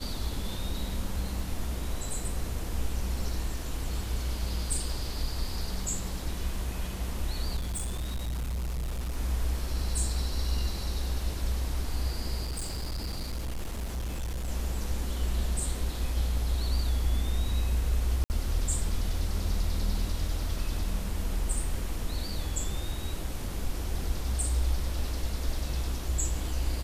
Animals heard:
Black-and-white Warbler, Chipping Sparrow, Eastern Wood pewee, Hermit Thrush, Ovenbird, Pine Warbler, Red-breasted Nuthatch, Red-eyed Vireo, Unknown